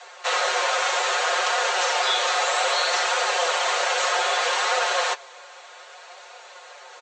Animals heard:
Orange-billed Nightingale-Thrush